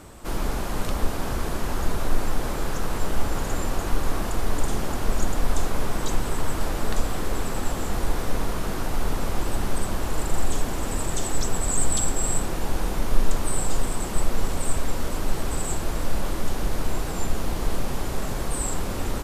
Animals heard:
Dark-eyed Junco, Golden-crowned Kinglet